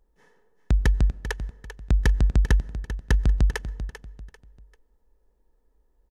100bpm 2 measures 4
A 100 BPM, 2 measure electronic drum beat done with the Native Instruments Battery plugin
100BPM, electronic